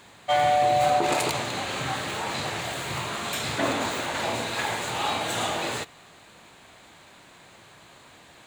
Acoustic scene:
restaurant